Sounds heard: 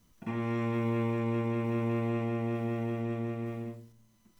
bowed string instrument, musical instrument, music